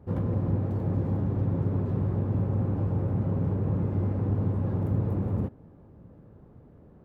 Ambient flight airlines airport
airport, flight